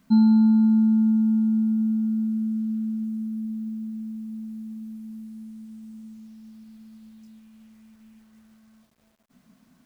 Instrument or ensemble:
vibraphone